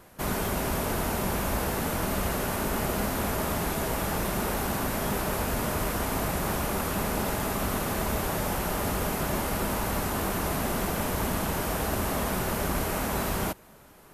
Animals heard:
White-crowned Sparrow, unidentified bird